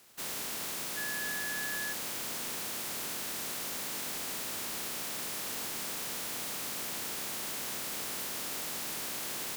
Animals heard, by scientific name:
Chorthippus biguttulus